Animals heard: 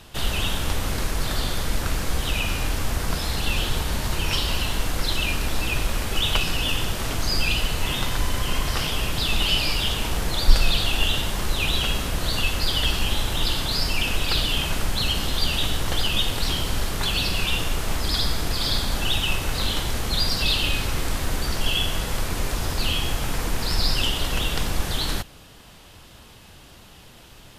Red-eyed Vireo